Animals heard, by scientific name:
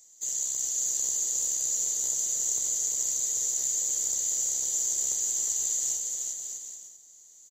Arunta perulata